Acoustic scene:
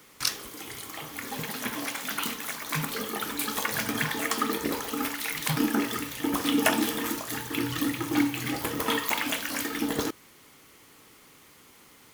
restroom